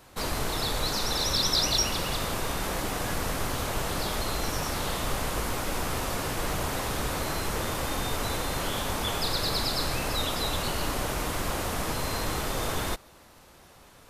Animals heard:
Fox Sparrow, MacGillivray's Warbler, Mountain Chickadee